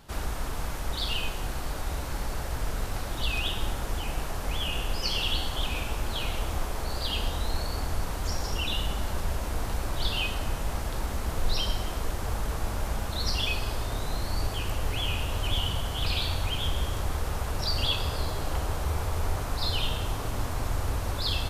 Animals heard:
Eastern Wood pewee, Red-eyed Vireo, Scarlet Tanager